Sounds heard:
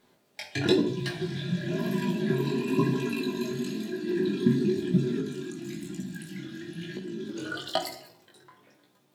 liquid